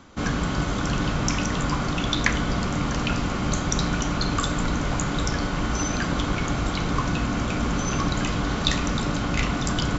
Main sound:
pump